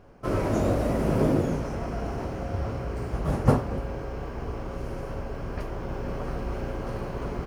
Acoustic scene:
subway